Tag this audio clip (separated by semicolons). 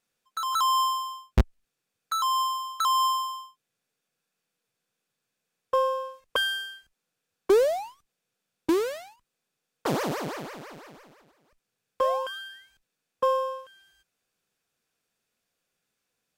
Synth; Psy; Korg; Kaossilator; Noise; Acid; Pro